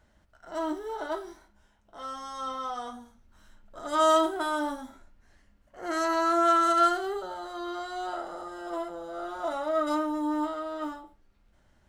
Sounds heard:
human voice